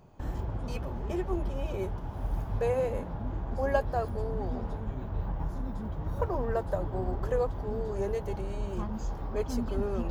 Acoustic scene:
car